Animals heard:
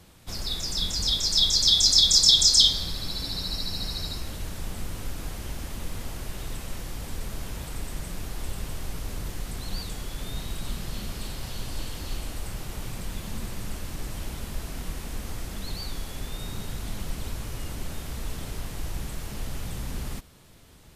Eastern Wood pewee, Ovenbird, Pine Warbler